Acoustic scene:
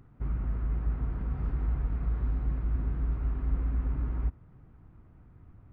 car